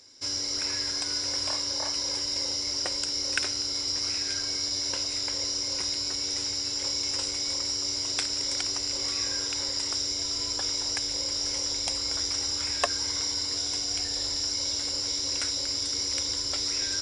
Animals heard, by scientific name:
Boana lundii, Dendropsophus cruzi